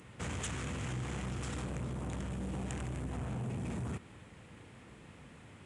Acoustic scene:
elevator